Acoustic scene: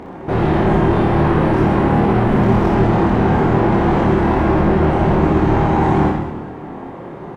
bus